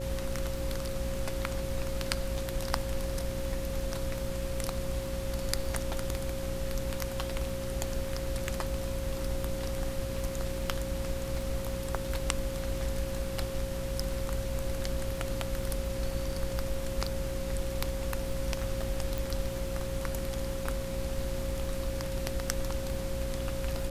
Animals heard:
Black-throated Green Warbler